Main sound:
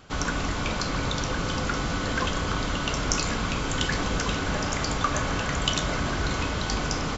pump